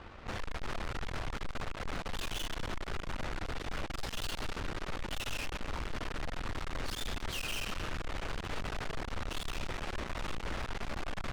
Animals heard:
Red-eyed Vireo